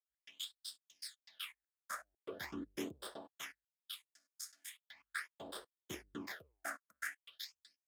Clave Gahu otation
Ritmo polifónico
4 compases: ritmo principal de 4 pulsos + 3 modificaciones.
Sonido grave marca el pulso
Sonido agudo reproduce la clave Gahu rotation.
Sonido medio adicional.
Bass, Beat, Rhythm, Ritmo, Sincopia, Syncope, Techno